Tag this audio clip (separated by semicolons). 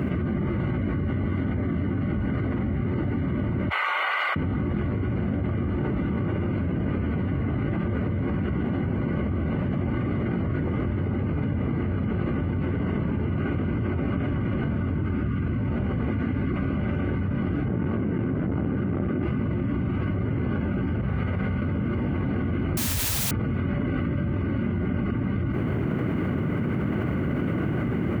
door; lamp; noise